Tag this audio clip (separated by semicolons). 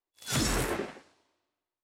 Wizard; Magic; Swing; Sword; Dagger; Lightning; Thunder; Spell; Swish